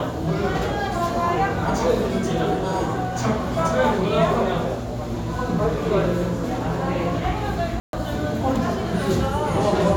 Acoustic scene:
restaurant